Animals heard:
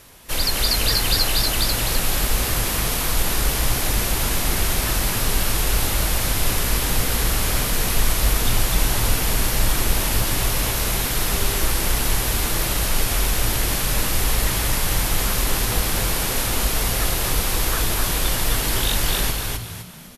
Erckel's Francolin, Eurasian Skylark, Hawaii Amakihi